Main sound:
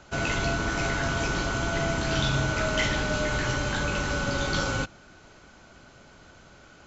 pump